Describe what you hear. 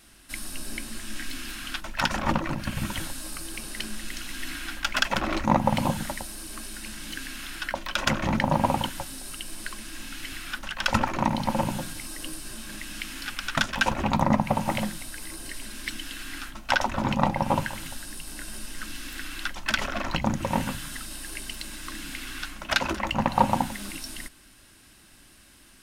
Just a regular coffee machine.
recording equipment used - pro tools, mbox 3 and sE Electronics X1
koffein, kaffekokare, kaffe, kettle, cofe, machine